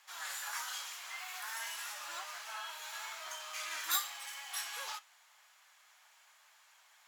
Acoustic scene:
restaurant